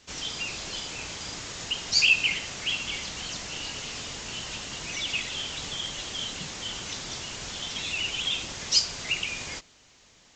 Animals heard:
Common Bulbul